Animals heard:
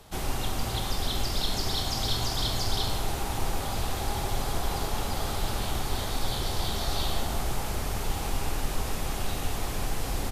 Ovenbird